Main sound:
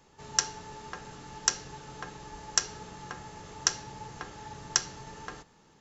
valve